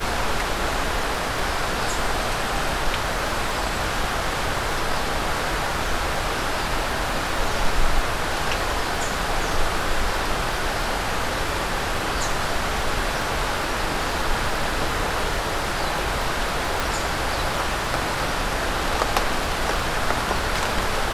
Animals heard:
Rufous-capped Warbler